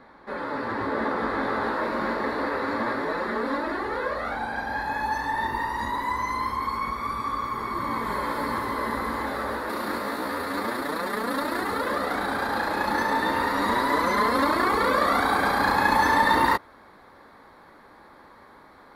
motor caracas
a bus engine recorded at caracas city, process with audition
bus, field-recording, process, engine, street